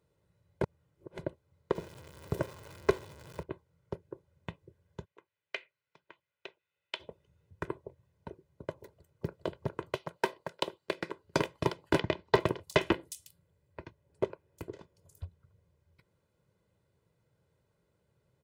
Foot Steps
Walked on the ground with a boot that has a metal zipper you can kind of hear. Recorded with my ZOOM H2N.
footstep, step, walk